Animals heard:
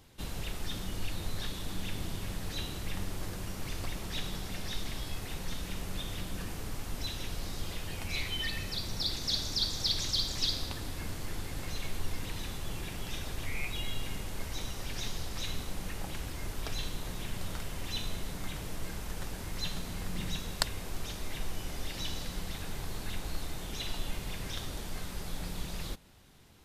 American Robin, Chestnut-sided Warbler, Hermit Thrush, Ovenbird, White-breasted Nuthatch